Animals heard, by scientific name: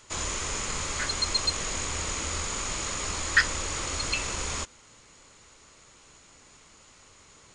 Boana bischoffi, Sphaenorhynchus surdus